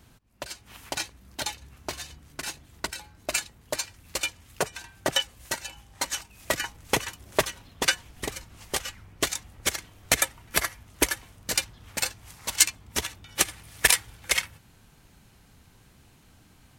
Garden Shovel
Spitting with shovel in soil, gardening